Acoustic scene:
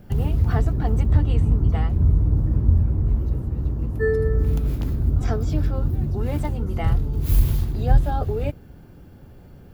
car